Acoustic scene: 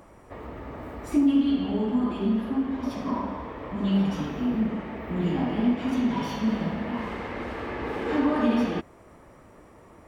subway station